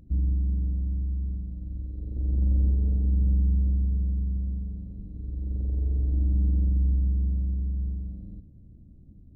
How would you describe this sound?
Sci-Fi energy shield. Synthesized with VCV rack.
Synthetic, Energy-Shield, Energy, Sci-Fi, Shield